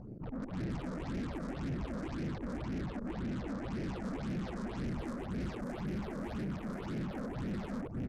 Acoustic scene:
subway